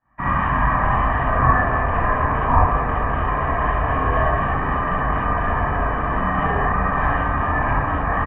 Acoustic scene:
cafe